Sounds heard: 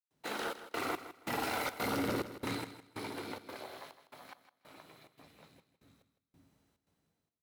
engine